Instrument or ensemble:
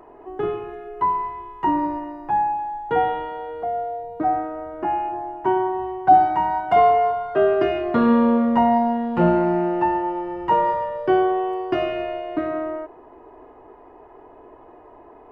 solo piano